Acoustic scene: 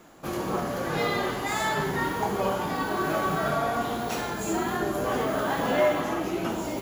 cafe